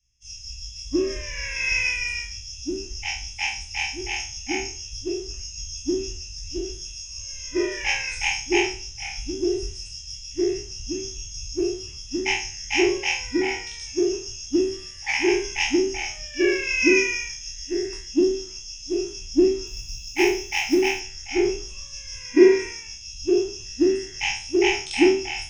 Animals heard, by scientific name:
Boana raniceps, Leptodactylus labyrinthicus, Physalaemus albonotatus, Pithecopus azureus